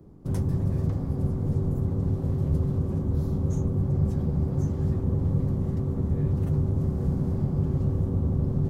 pendolino train - int - start - pendolino-juna sisa- lahto
I do it only if asked.
announcement-tone, car, drive, driving, engine, field-recording, int, motor, pendolino, start, train, vehicle